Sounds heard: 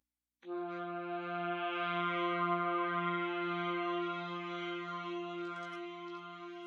wind instrument and woodwind instrument, musical instrument, music